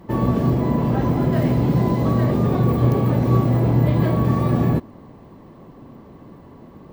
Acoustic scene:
crowded indoor